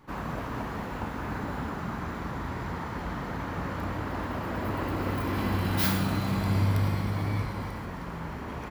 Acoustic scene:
street